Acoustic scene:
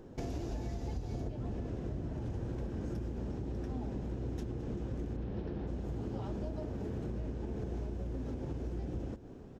subway